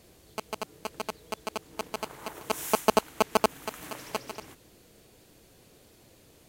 20060425.cellphone.interference
characteristic interference caused by a cell phone near the mic / tipica interferencia de telefono movil cerca de un microfono
cell-phone, interference